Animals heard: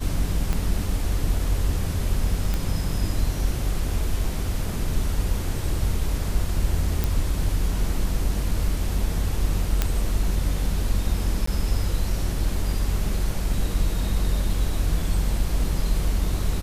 Black-throated Green Warbler, Winter Wren